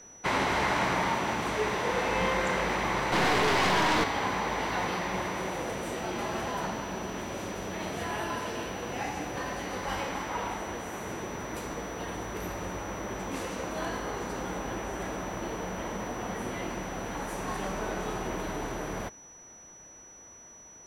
130215- AMB EXT - terminal SCQ
Recording made on 15th feb 2013, with Zoom H4n X/y 120º integrated mics.
Hi-pass filtered @ 80Hz. No more processing
Exterior ambience from Santiago de Compostela's new airport terminal
people, compostela, car, bus, traffic, doppler